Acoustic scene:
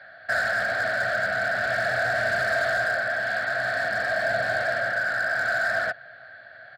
street